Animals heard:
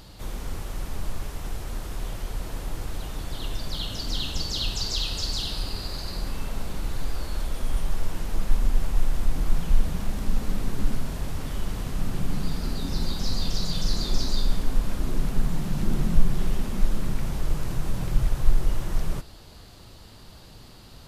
Eastern Wood pewee, Golden-crowned Kinglet, Ovenbird, Pine Warbler